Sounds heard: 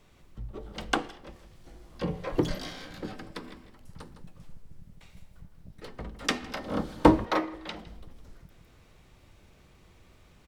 door, domestic sounds and home sounds